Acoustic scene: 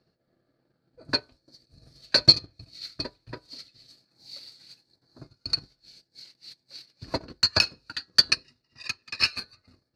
kitchen